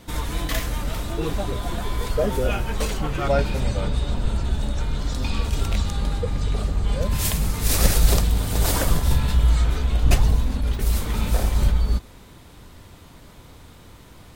file- markt karl marx allee- koppenstraße 11.45done
marcet place karl marrx allee / koppenstraße 2009 13.
11.45 o´clock - u can hear a fruit salesman talkin and the weaky sound is from a cheap terrible santa claus puppet- the man says its good ;-) you also can hear arabian music sometimes in the back